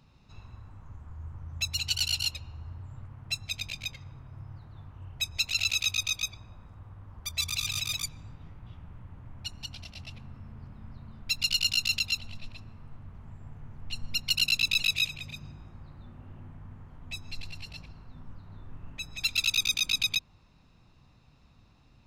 Masked Lapwing #1
Two adult Masked Lapwings protecting their chick hidden in the grass. Recorded on a Marantz PMD 661, 25 August 2021, with a Rode NT4.